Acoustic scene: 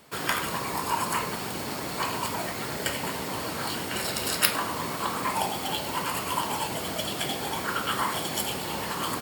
restroom